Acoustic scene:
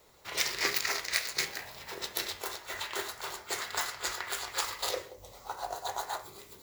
restroom